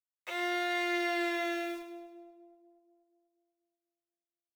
Part of the Good-sounds dataset of monophonic instrumental sounds.
instrument::cello
note::F
octave::4
midi note::53
good-sounds-id::4327
F4, cello, good-sounds, multisample, neumann-U87, single-note